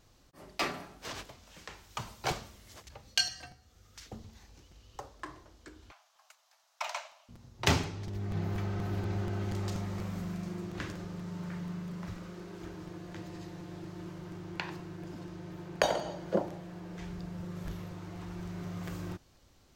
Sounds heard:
cutlery dishes, footsteps, microwave